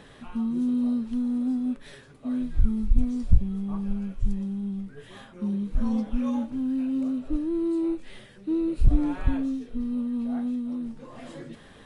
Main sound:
singing